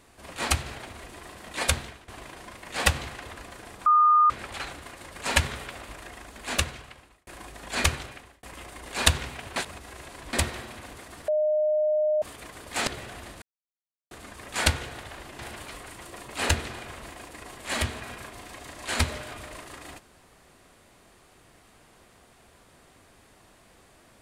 construction nail pile 2
Constriction of the building. Sound of nail pile.
Recorded at 2012-11-01.
building-construction, city, construction, growl, nail-pile, noise, pile, rumble, tractor